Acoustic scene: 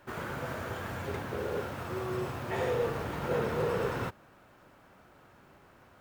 residential area